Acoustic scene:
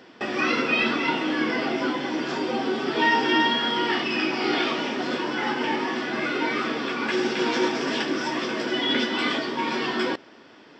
park